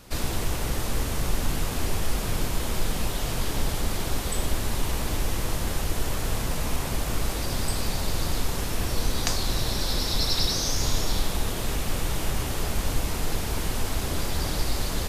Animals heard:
Black-throated Blue Warbler, Chestnut-sided Warbler, Ovenbird